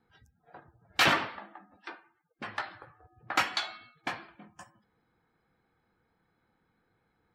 Weapons/Tools Taken off Rack
Sounds of weapons and tools layered to suggest several people gathering tools or weapons off a rack, or some kind of industrial activity.
hoe, Medieval, polearms, spear, Sword, Swords, tools